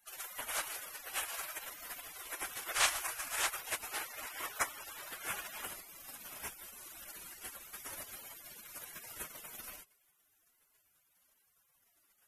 memorial rain117
Memorial Day weekend rain and thunderstorm recordings made with DS-40 and edited in Wavosaur. Rain from my front doorstep is suddenly interupted by a fairly close strike at aroun 1:16... turn your speakers down... I warned you.